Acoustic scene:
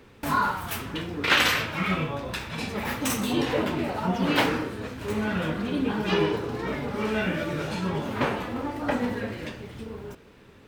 restaurant